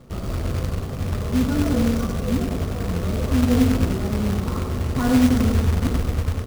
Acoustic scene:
bus